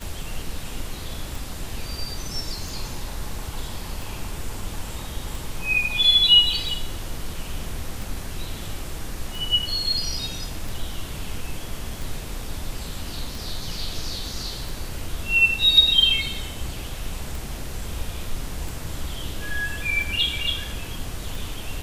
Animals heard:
Hermit Thrush, Ovenbird, Red-eyed Vireo